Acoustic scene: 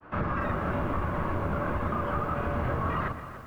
bus